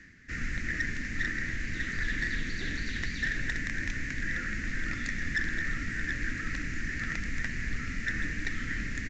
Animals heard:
American Crow, Ovenbird